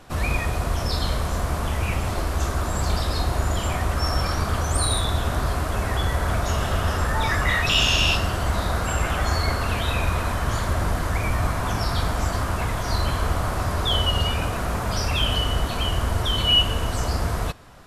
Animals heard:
Brown-headed Cowbird, Gray Catbird, Red-winged Blackbird